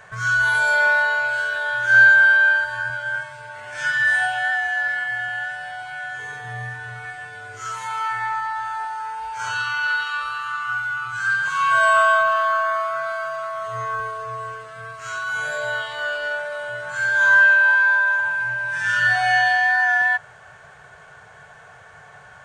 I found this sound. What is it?
Music Box3
A collection of creepy music box clips I created, using an old Fisher Price Record Player Music Box, an old smartphone, Windows Movie Maker and Mixcraft 5.
Antique, Chimes, metallic, Music-Box